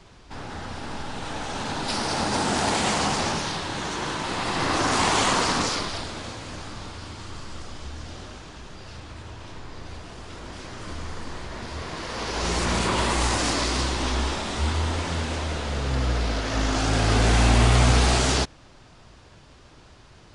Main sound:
rain